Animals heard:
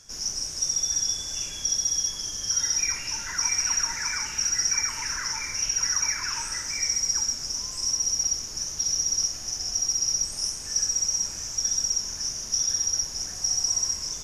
Amazonian Grosbeak, Buff-breasted Wren, Russet-backed Oropendola, Screaming Piha, Thrush-like Wren, unidentified bird